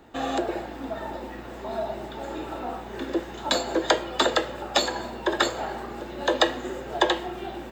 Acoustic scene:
cafe